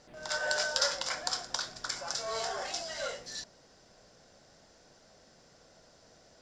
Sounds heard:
applause, clapping, human group actions, hands